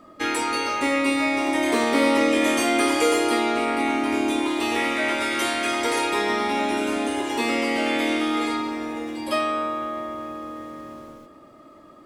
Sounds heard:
harp, musical instrument, music